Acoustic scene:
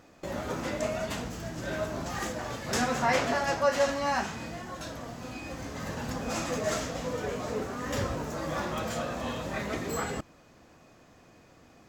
restaurant